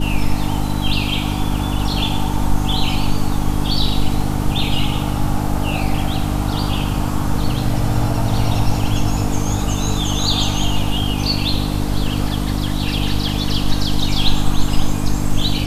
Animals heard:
American Robin, Black-and-white Warbler, Black-capped Chickadee, Eastern Wood pewee, Ovenbird, Red-eyed Vireo, Scarlet Tanager, Veery